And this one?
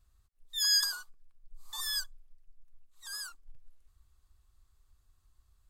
whistle grass
Whistle with a blade of grass.
A piece of grass is lying between two thumbs and blowing!
nature, whistlereed-instrument